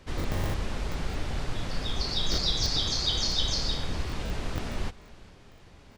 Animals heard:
Ovenbird